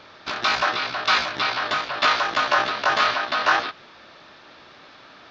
industrial clap delay
clap, delay, rythm, panning, ambience, ambient, loop, glitch, dance, clapping, techno, electro, electronic, rhytmic, sfx, expeimental, industrial, noise, pan, effect